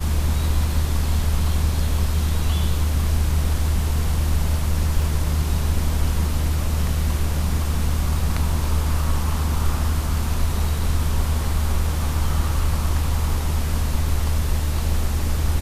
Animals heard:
Blue-headed Vireo, Ovenbird